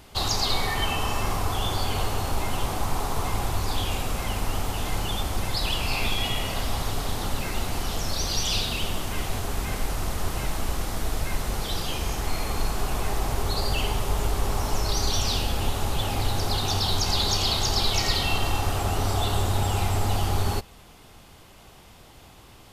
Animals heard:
Black-and-white Warbler, Black-throated Green Warbler, Chestnut-sided Warbler, Ovenbird, Red-eyed Vireo, Rose-breasted Grosbeak, White-breasted Nuthatch, Wood Thrush